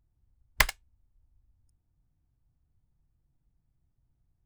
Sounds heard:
typing, domestic sounds and home sounds